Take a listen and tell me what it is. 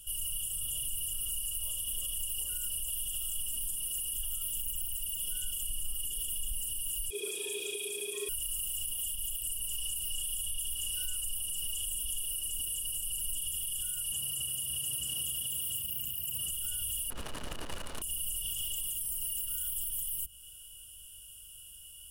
Italien - Sommernacht - Toskana - Grillen
A summernight in Italy. Summer 2013, near Grosseto in Toscana.
Italy, cricket, toscana, chirring, summernight